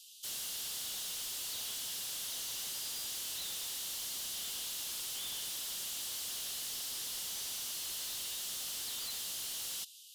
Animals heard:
Black-throated Green Warbler, Red-eyed Vireo